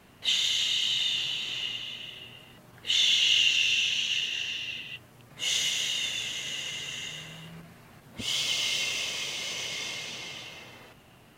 woman sexy shhh
Woman whispering shhhh 4 separate times. Long slow shhhh.
Woman, coffee, hot, naughty, sexy, shhh, shush, steam, whispering